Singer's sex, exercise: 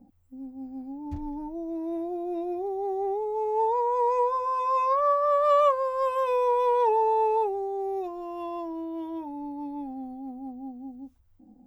male, scales